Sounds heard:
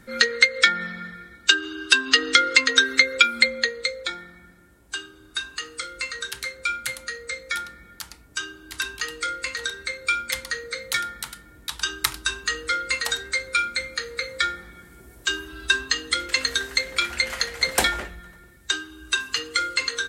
keyboard typing, phone ringing, window open close